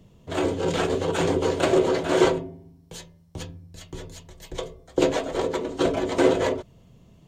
scraping plastic cup on metal01
Contact mic on a large metal storage box. Rubbing a plastic cup upside down on the surface.
rough, rubbed, rub, contact-mic, friction, grinding, rubbing, scrape, sawing, metal, piezo, metallic, scraping, grind